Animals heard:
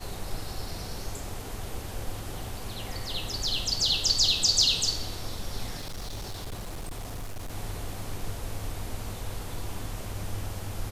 Black-throated Blue Warbler, Ovenbird